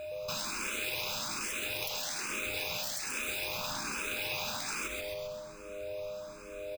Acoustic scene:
kitchen